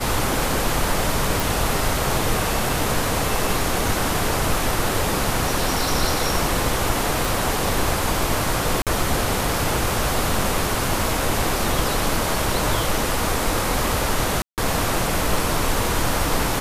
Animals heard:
Mountain Chickadee, Red-breasted Nuthatch